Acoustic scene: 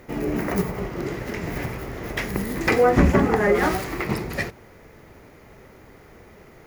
crowded indoor